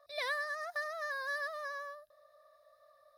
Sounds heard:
female singing, singing, human voice